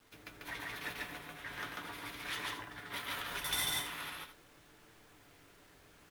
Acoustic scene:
kitchen